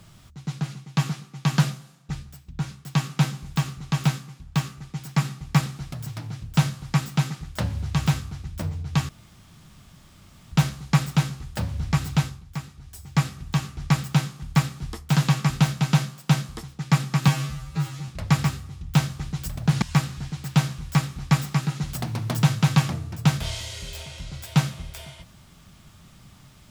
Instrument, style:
drum kit, latin